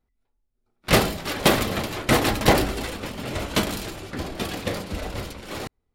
metal roll cage hits heavy 1
Foley SFX produced by my me and the other members of my foley class for the jungle car chase segment of the fourth Indiana Jones film.
metal, hits, rollcage, heavy